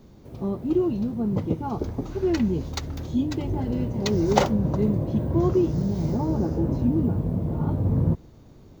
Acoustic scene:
car